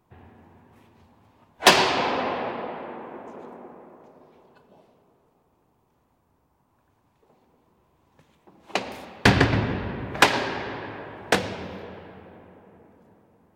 Cell door
Sounds recorded from a prision.